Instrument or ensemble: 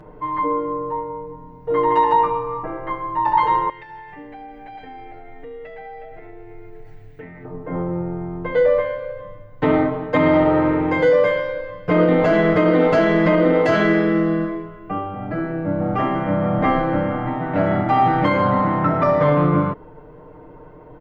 solo piano